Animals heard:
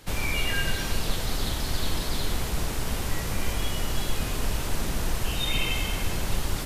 Hermit Thrush, Ovenbird, Wood Thrush